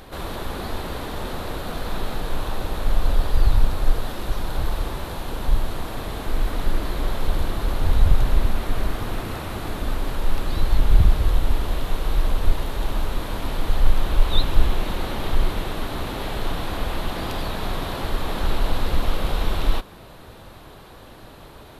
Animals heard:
Hawaii Amakihi